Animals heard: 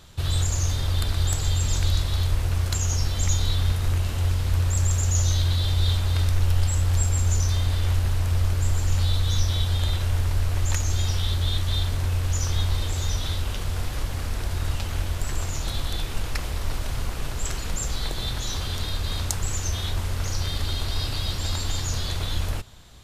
Black-capped Chickadee